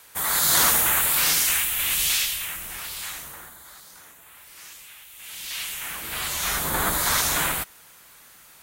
Pururupunpun Ambient Sound
An ambient sound.
Ambient, Cinematic, Dance, FX, Psychedelic, Psytrance